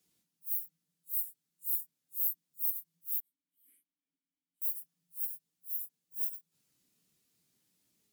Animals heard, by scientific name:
Metrioptera buyssoni